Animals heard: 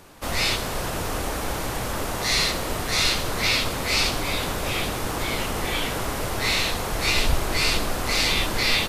Steller's Jay